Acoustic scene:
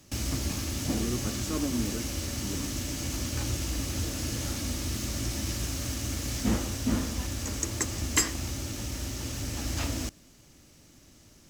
crowded indoor